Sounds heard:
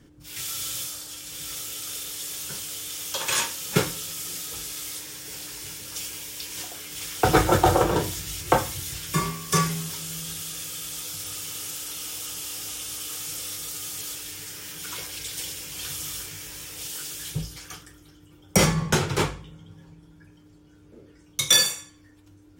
cutlery dishes, running water